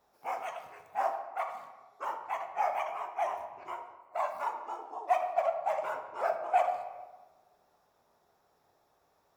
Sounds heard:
bark, dog, domestic animals and pets, animal